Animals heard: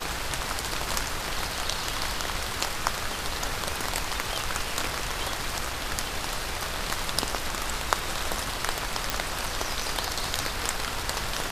Chestnut-sided Warbler